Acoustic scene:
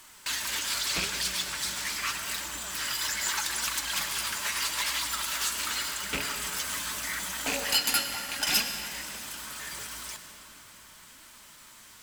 kitchen